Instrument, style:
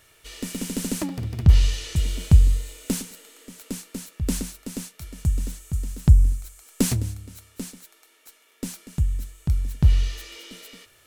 drum kit, jazz